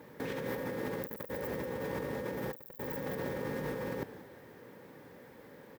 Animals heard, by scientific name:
Poecilimon chopardi